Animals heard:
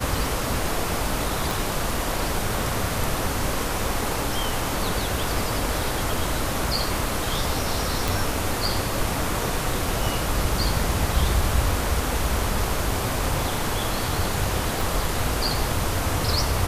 Dusky Flycatcher, Fox Sparrow, MacGillivray's Warbler